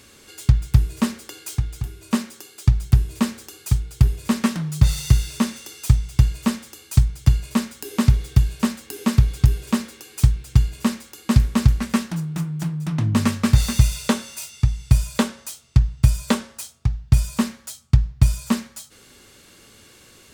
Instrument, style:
drum kit, jazz